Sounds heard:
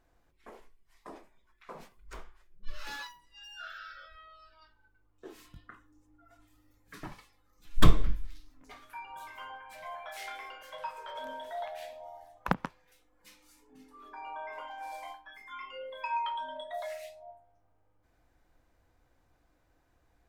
door open close, footsteps, phone ringing